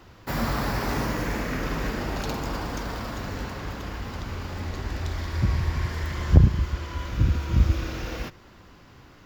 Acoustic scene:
street